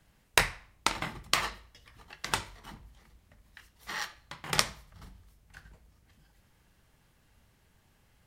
sound tripod opening and situating on tile floor homemade
In this sound, I'm opening up a metal tripod and situating it on a tile floor (louder taps at the end). It's a very light, cheap tripod with legs that are likely aluminum. The legs are hollow tubes with two segments and little latches to hold the segments open/closed. I'm opening the latch, sliding out the leg, then closing the latch. This happens twice per each of three legs. That sliding sound could likely be used separate from the complete tripod process. I've uploaded a few tripod recordings in case this one doesn't work for you!